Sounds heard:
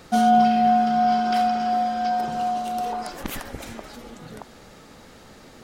bell